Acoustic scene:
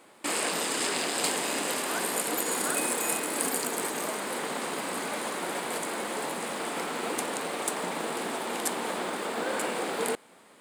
residential area